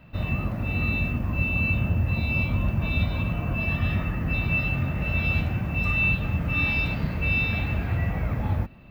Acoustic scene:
residential area